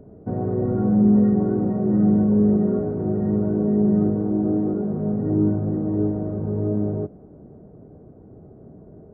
In Silence
atmosphere, soundscape, atmospheric, calm, meditation